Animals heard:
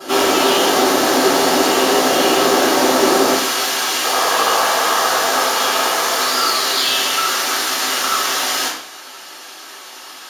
American Crow, Eastern Wood pewee, Pileated Woodpecker, Scarlet Tanager